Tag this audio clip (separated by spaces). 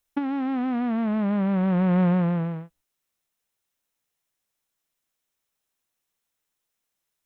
sci-fi hypno-turn-you-into-zombie